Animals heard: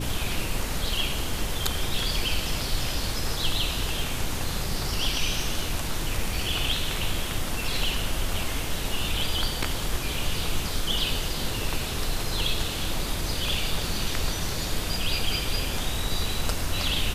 Black-throated Blue Warbler, Eastern Wood pewee, Ovenbird, Red-eyed Vireo